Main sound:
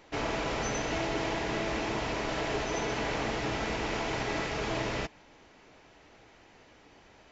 fan